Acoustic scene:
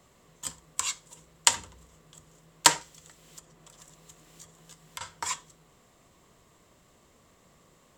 kitchen